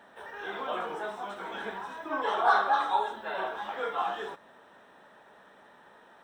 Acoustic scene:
crowded indoor